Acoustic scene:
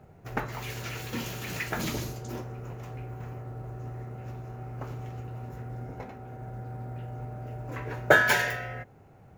kitchen